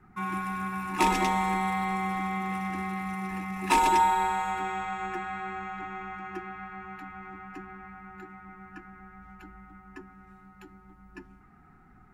wall clock chiming and ticking
a ticking wall clock chimes 9 times, 10 times and 11 times. including the ticking noise. the clock is old, so maybe the bell isn't that perfect, than newer ones.
bell, clock, tick